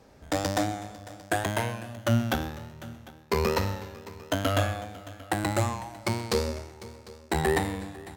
Happy sounding little riff that's quite off beat and nonchalant. Noise phaser synth. 4/4. 120 bpm. 8 bars in length.
happy, bounce, noise-phaser, synth, offbeat, nonchalant, off-beat